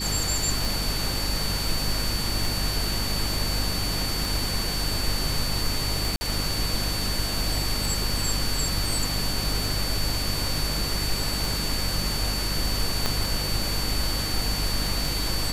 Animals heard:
Golden-crowned Kinglet